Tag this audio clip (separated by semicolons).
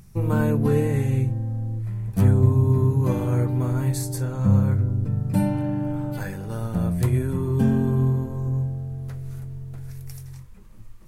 gostj; acoustic; canci; spain; intercultural; filipino-community; own-song; composed; elsodelescultures; punk; casa-asia; english; james; love-song; n; song; barcelona; gates-of-st; classic; key-of-my-heart